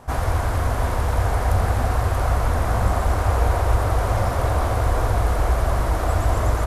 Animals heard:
Black-capped Chickadee